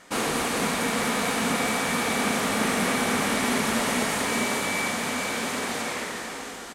A hand dryer in a restroom, somewhere in GB. Microphone is moving while recording making a chorusing effect.